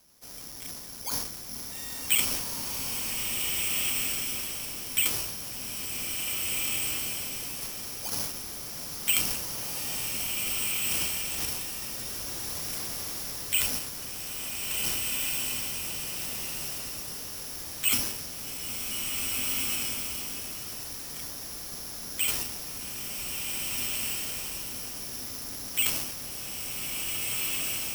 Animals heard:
Fork-tailed Drongo, Gray-backed Camaroptera, Red-headed Weaver